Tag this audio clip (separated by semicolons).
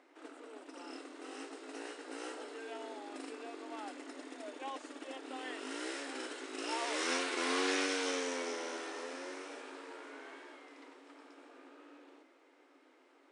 engine; ignition; piaggio; start; vespa